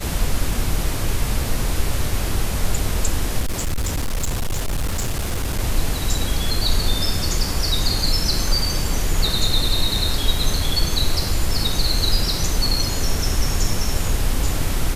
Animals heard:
Winter Wren